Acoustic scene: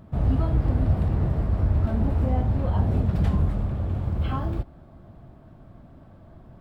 bus